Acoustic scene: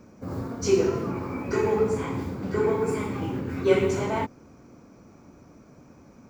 subway station